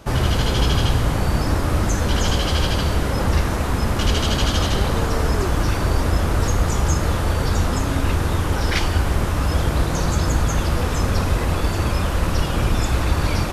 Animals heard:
Ringed Kingfisher, Rufous-capped Warbler